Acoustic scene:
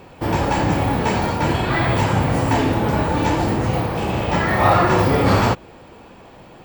cafe